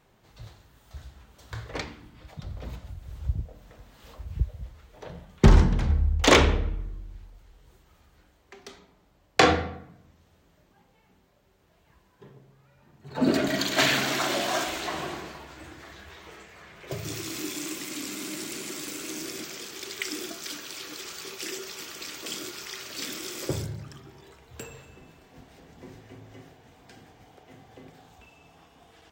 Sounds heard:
door open close, footsteps, running water, toilet flushing